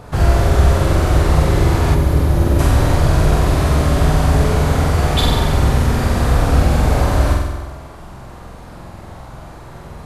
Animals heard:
Red-winged Blackbird